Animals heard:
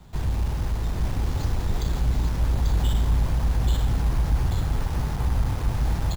unidentified bird